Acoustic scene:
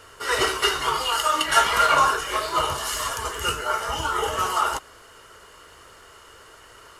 crowded indoor